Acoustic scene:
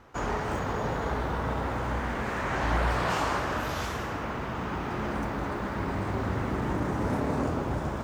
street